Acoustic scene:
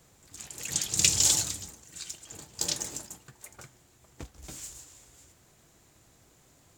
kitchen